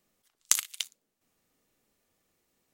Bone Break 92
gore, bones, crack, snapping, horror, vegetable, breaking, crunch, kill, sound-design, bone, snap, neck, break, fight, flesh, punch